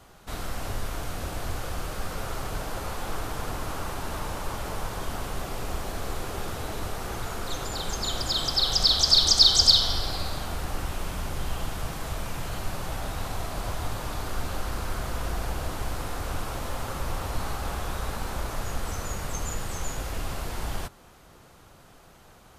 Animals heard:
Blackburnian Warbler, Eastern Wood pewee, Ovenbird